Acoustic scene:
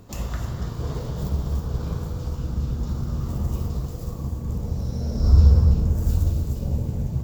elevator